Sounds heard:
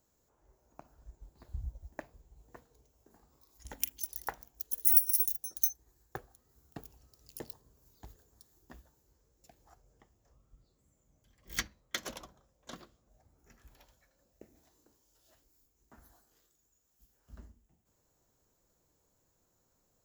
door open close, footsteps, keychain